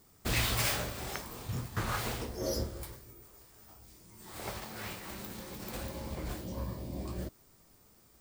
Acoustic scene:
elevator